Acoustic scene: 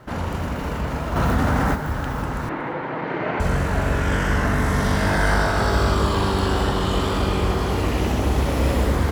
street